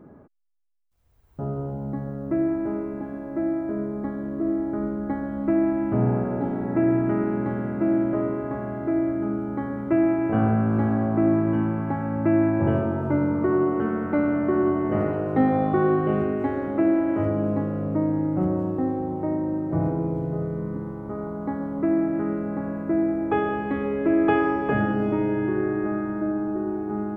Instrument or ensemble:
solo piano